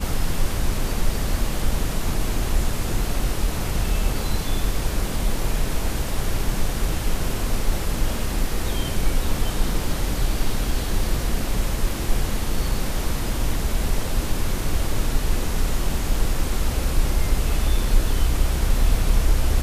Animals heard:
Hermit Thrush, Ovenbird